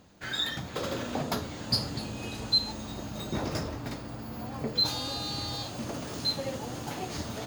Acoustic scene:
bus